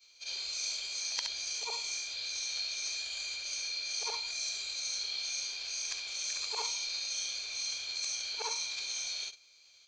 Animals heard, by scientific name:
Boana faber